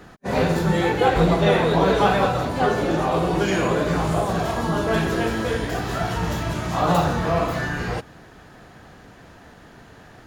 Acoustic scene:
crowded indoor